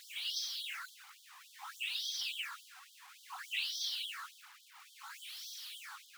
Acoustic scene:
restroom